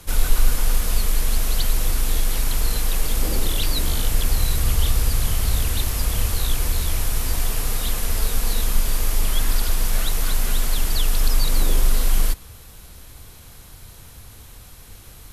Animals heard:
Erckel's Francolin, Eurasian Skylark